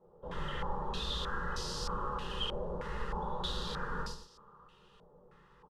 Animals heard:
Black-headed Grosbeak